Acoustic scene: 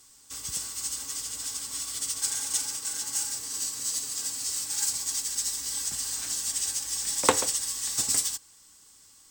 kitchen